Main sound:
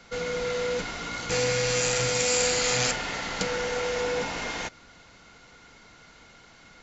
slide rail